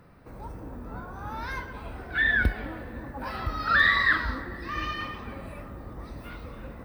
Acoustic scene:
park